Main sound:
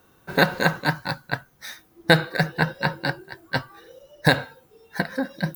laughter